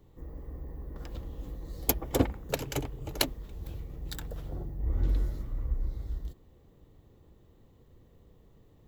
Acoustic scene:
car